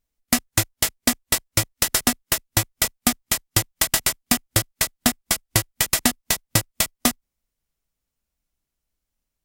MusiTech MK-3001 rhythm rhumba
The electronic rhumba rhythm from a MusiTech MK-3001 keyboard. Recorded through a Roland M-120 line-mixer.
MusiTech, electronic, beat, loop, rhythm, MK-3001, keyboard